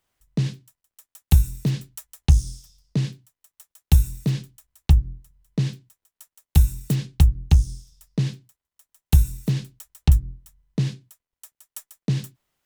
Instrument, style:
drum kit, hiphop